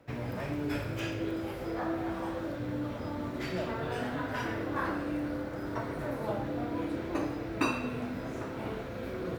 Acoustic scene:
crowded indoor